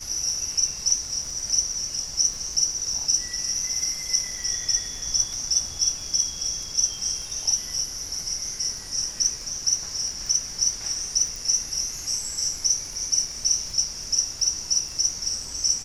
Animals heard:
Amazonian Grosbeak, Black-faced Antthrush, Buff-breasted Wren